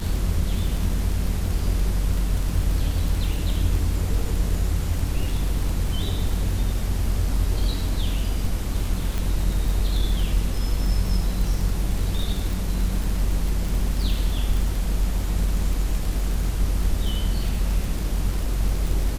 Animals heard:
Black-and-white Warbler, Black-throated Green Warbler, Blue-headed Vireo, Winter Wren